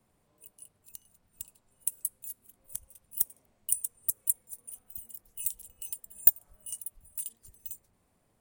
keys rhythm
A student playing around with keys rhytmically at UPF Communication Campus in Barcelona.